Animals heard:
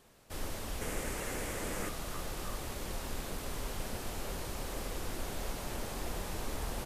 Common Raven